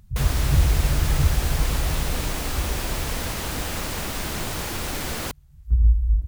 Fleur Schrank
Tripe OSC soundshape
Every bass note cames with his higher pitched brother
Effects: Echo, Reverb and maybe my usual ASIO soundcard bugs.